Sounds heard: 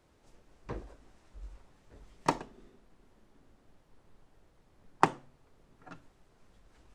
light switch